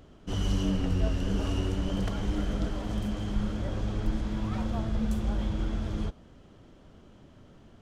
London - Whitechapel market
This sound was recorded using a Marantz
the location was Whitechapel market whilst I was walking down the street
april 2014
cars, london, market, motorbike, people, street, talking, whitechapel